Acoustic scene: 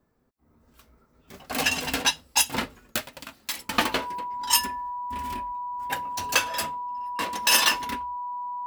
kitchen